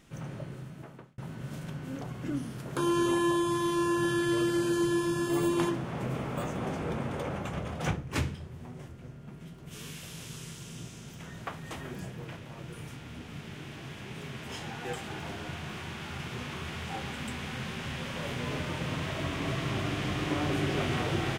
017-Inside Parisian metro going
Line 1, 2012, Blumlein stereo recording (MKH 30)
go, inside, metro, Parisian